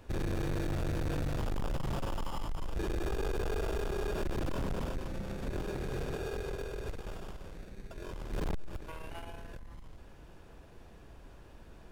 Circuit-Bent Wiggles Guitar
Noises recorded while circuit-bending a toy electronic "guitar"
bent, glitch, broken-toy, circuit-bending, wiggles, circuit-bent